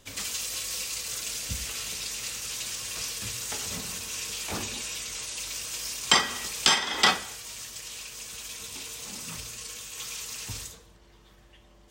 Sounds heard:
cutlery dishes, running water, wardrobe drawer open close